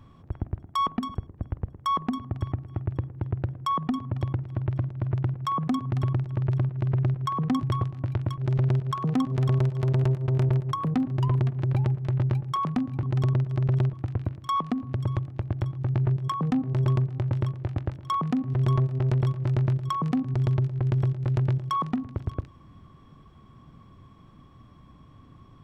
stsh 133 Cm anlg lead arp 9doAi
Analog monosynth recorded in my studio. Applied some light reverb, delay, and sidechain compression.
analog, techno, arp, sequence, Synth, melodic